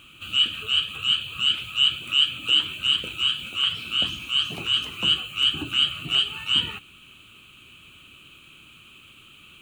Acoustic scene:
park